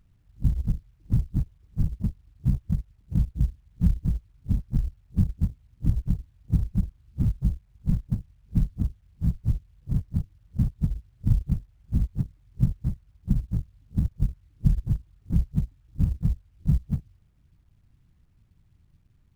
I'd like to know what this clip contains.
Heart beat.Pounding.Blood flows in the veins(6lrs)
The sound of an intensely pulsating heart muscle or heart. With concomitant blood pressure murmur. Created artificially. Hope this will be helpful to you. Enjoy it!
I ask you, if possible, to help this wonderful site (not me) stay afloat and develop further.
cinematic, stress, video, rhythm, pump, scary, thriller, dramatic, fear, blood, thump, contractions, afraid, heart-beat, pulse, noise, regular, horror, pumping, heart